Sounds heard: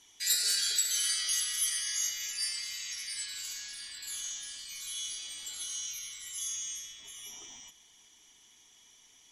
chime, bell